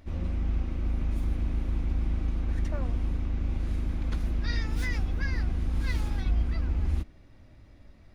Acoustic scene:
car